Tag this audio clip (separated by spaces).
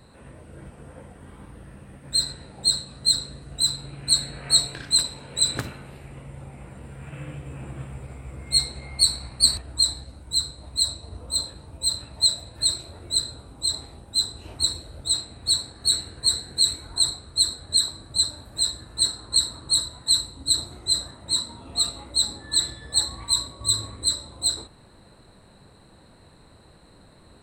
Bengaluru chirping squirrel